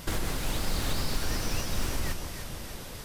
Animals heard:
Northern Cardinal, Northern Parula